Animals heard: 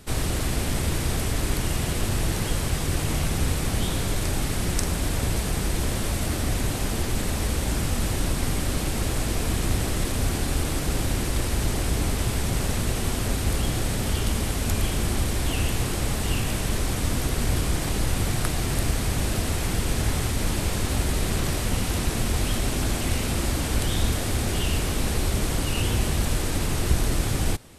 Scarlet Tanager